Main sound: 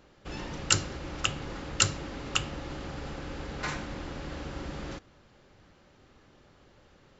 valve